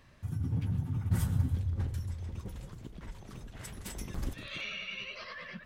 wagon arives altered
The basic recording was done in 2000 at a Ren fair in Iowa where a wagon driver was kind enough to let me put two PZM's in the back of the wagon attached to an minidisk recorder. He drove off trail to get max squeaks and trace chain rattles.
Thank you to everyone on this site for sharing and I hope this might be useful.
compilation, Wagon, Horses